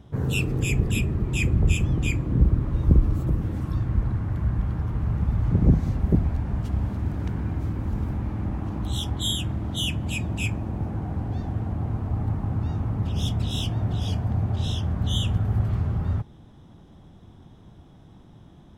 sound-aggressive bird calls at beach
Beach in Florida
beach, birds, aggressive, waves, field-recording